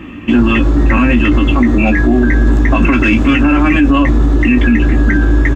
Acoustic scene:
car